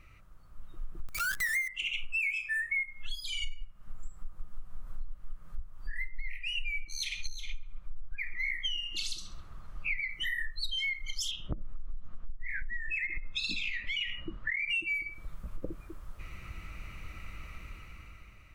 Field-recording of a blackbird in my garden in the morning. Recorded with a Zoom H5 and post-processed with Audacity.